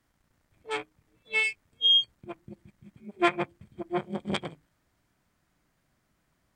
A feedback loop involving a contact mic and surface transducer!